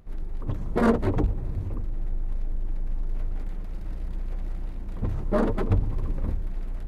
Field recording-windshield wipers on delay with rain from inside my car.
field-recording, rain, weather, windshield-wipers